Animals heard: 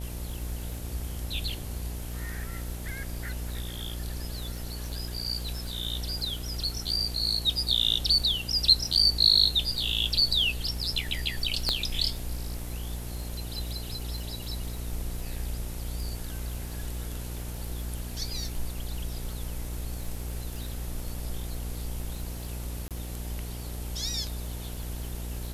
Erckel's Francolin, Eurasian Skylark, Hawaii Amakihi